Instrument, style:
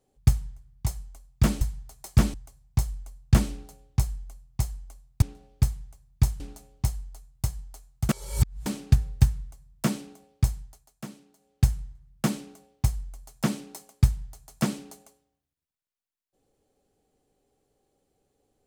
drum kit, rock